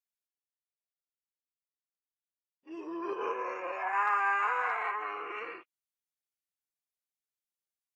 A few mostly-raw zombie growls. The last one is the best in my opinion.